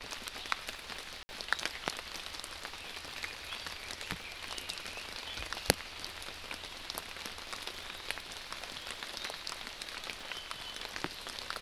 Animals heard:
Red-billed Leiothrix